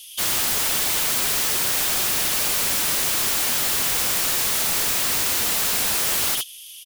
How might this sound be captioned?
FR.CTC.08.CoyuyoS.006
intense cicada (Quesada Gigas) ambience.
noise, cicadas, nature, sound